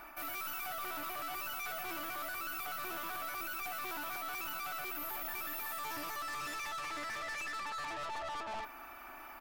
a synth arpeggio made using Image-Line's Poizone analog synth VST plugin . running FL Studio as a host.